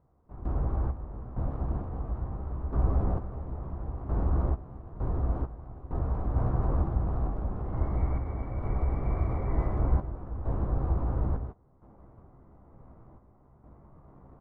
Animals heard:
Pileated Woodpecker